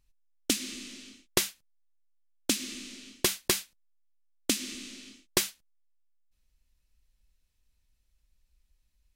minimal drumloop just snare
acid, beats, club, dance, drop, drumloops, dub-step, electro, electronic, glitch-hop, house, loop, minimal, rave, techno, trance